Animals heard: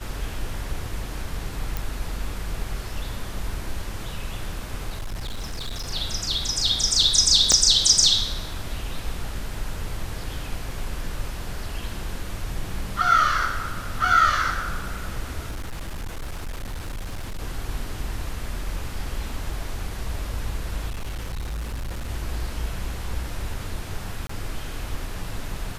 American Crow, Ovenbird, Red-eyed Vireo